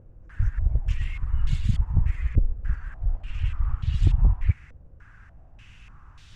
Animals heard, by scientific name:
Pseudochorthippus parallelus